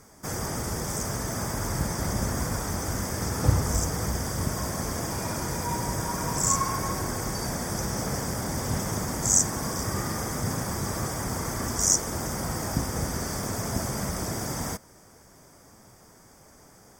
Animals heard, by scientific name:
Chorthippus brunneus